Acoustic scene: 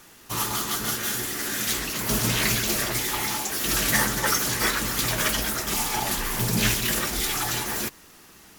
kitchen